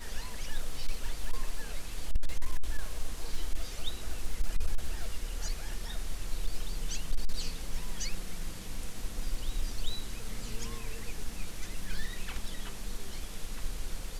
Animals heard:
Chinese Hwamei, Hawaii Amakihi